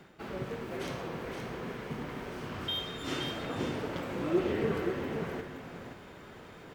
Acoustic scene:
subway station